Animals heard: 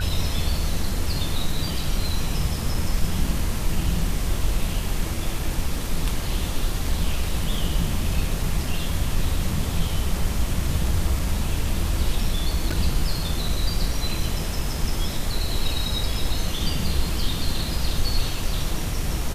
Red-eyed Vireo, Winter Wren